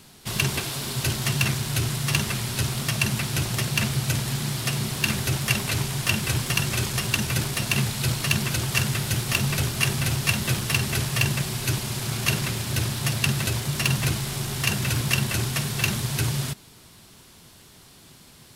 Recorded with Zoom N2 in a Post Service sorting facility. Letter sorting machine.
Machine, Industrial, Ambience, Room, Indoors